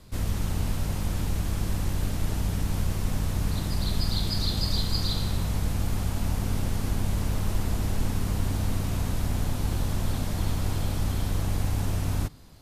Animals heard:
Ovenbird